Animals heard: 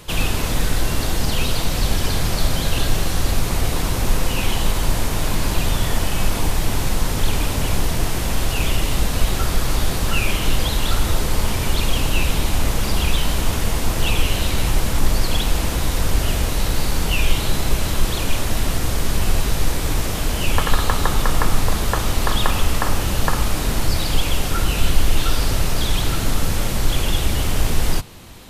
American Crow, Ovenbird, Red-eyed Vireo, Wood Thrush, Yellow-bellied Sapsucker